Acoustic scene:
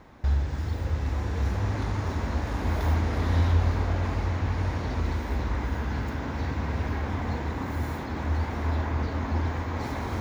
residential area